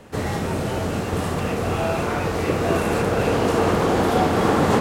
Shabbat prayer Rosh HaAyin
pray, children, religion